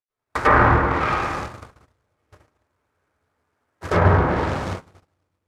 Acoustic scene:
restroom